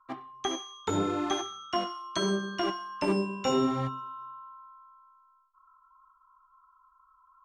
Tacks Interlude
glockenspiel, jingle, short, accordion, motif, melody, adventure, guitar, tack, kids, interlude, music